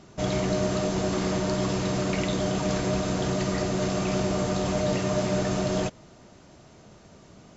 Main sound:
pump